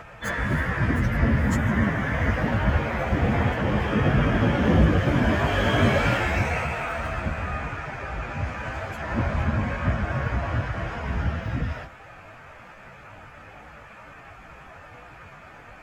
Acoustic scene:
street